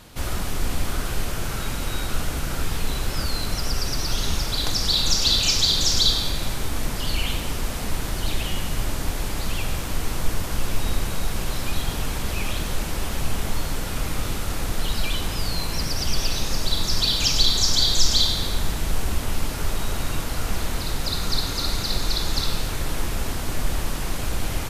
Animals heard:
American Crow, Black-throated Blue Warbler, Black-throated Green Warbler, Ovenbird, Red-eyed Vireo